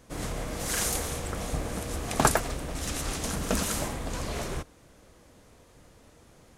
20100129.train.car.inside
ambiance inside train car, few minutes before departure. Doors opening and closing, voices speaking in Spanish. Recorded at Santa Justa Station, Seville, Spain. Olympus LS10 internal mics
railway, train